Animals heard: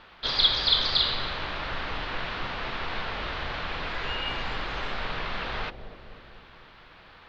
Blackburnian Warbler, Ovenbird, Wood Thrush